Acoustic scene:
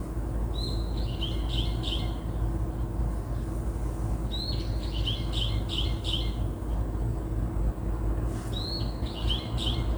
park